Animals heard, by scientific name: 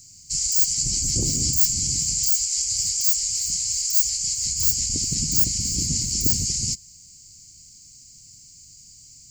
Ephippiger diurnus